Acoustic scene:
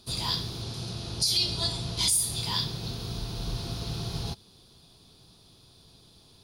subway